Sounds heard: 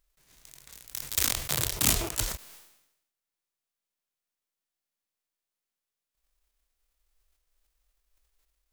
domestic sounds and home sounds